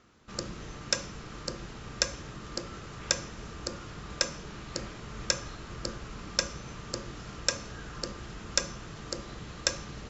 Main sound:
valve